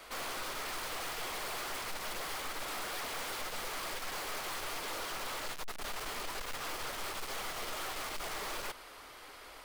Cascading Water #3
Water Feature at Uni
water, field-recording, fountain